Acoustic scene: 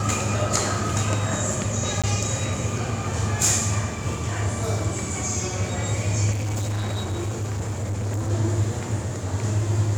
subway station